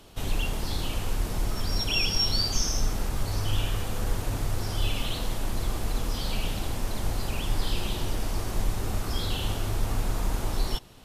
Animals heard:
Black-throated Green Warbler, Red-eyed Vireo